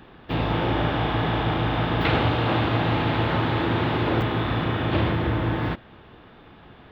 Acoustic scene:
subway